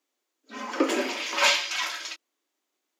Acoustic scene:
restroom